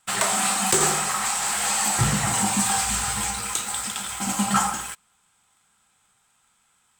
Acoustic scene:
restroom